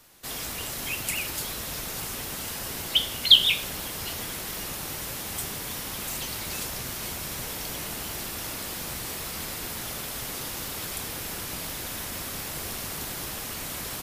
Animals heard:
Common Bulbul